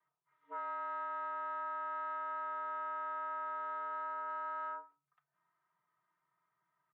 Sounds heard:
wind instrument and woodwind instrument, musical instrument, music